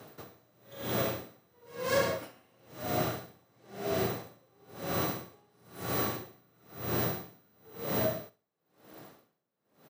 Sound from subway escalator in Five Points MARTA station, Atlanta, GA, USA. Recorded on November 24, 2016 with a Zoom H1 Handy Recorder.